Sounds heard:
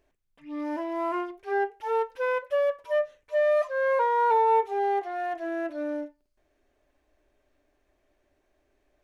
wind instrument and woodwind instrument, musical instrument, music